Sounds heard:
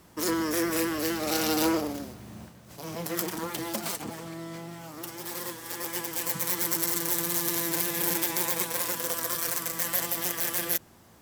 buzz, insect, wild animals, animal